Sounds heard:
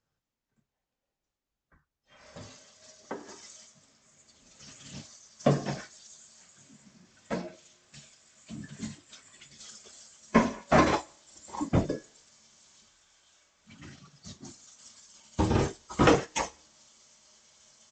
cutlery dishes, running water